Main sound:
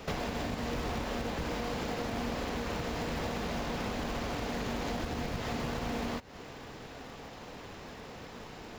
fan